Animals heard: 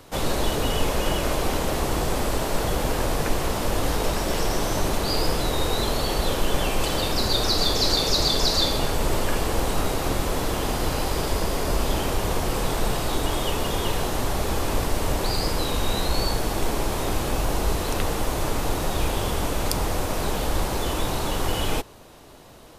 Black-capped Chickadee, Black-throated Blue Warbler, Blackpoll Warbler, Eastern Wood pewee, Ovenbird, Pine Warbler, Red-eyed Vireo, Veery